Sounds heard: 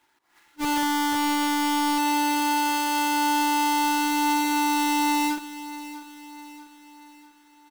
wind instrument and woodwind instrument, musical instrument, music